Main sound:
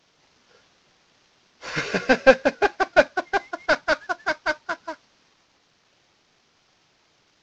laughter